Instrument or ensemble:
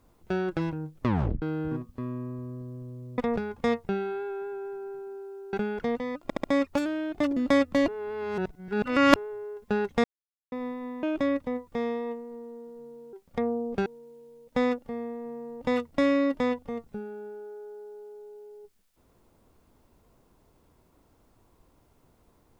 acoustic guitar